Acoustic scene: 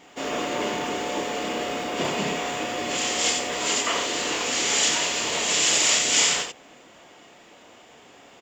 subway